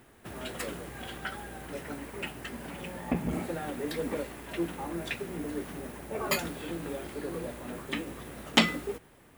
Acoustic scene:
restaurant